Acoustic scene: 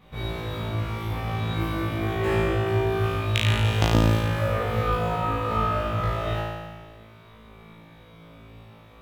subway station